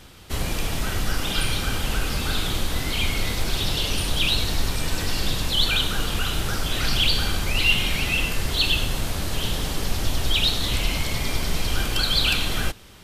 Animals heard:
American Crow, Blue Jay, Chipping Sparrow, Red-eyed Vireo